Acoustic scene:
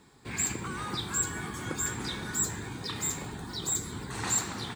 park